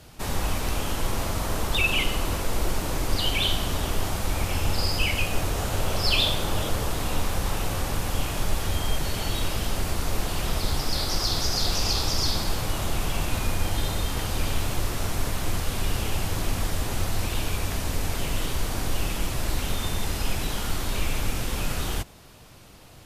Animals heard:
Hermit Thrush, Ovenbird, Red-eyed Vireo